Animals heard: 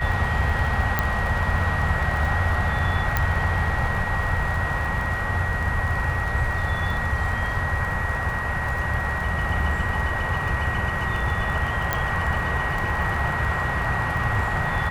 Black-capped Chickadee